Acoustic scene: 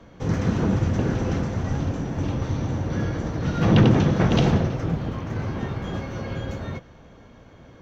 bus